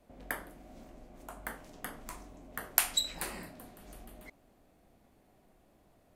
Office staff play ping-pong. Office Table Tennis Championships sounds.
game, office, ping-pong, play, sport, staff